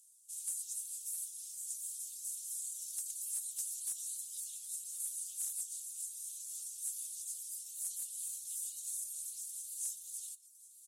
crowd terrasse
Busy outdoor crowd talking and laughing outside St-Sulpice bar in Montreal, recorded with microtrack's T-microphone